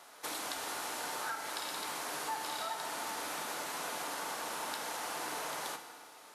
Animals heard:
Canada Goose